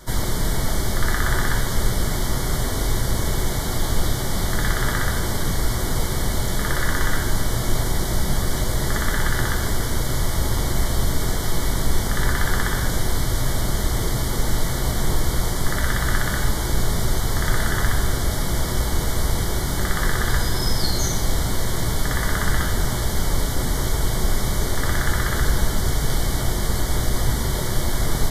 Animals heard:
Black-throated Green Warbler, Downy Woodpecker